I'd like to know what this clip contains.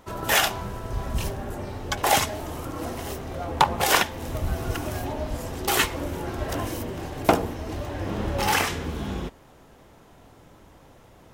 Som de pá mexendo cimento com água para contrução.
Data: 10/jun/2016
Horário: 14:22
Gravado com gravador de mão Sony PX820
Som captado por: Reifra Araújo e Larissa Azevedo
Este som faz parte do Mapa Sonoro de Cachoeira
Iron shovel stirring cement with water.
Date: Jun/10/2016
Time: 2:35 P.M.
Recorded with handy recorder Sony PX820
Sound recorded by: Reifra Araújo and Larissa Azevedo
This sound is part of the Sound Map de Cachoeira
iron, vozes, p, brazil, cimento, cachoeira, voices, brasil, shovel, cement, bahia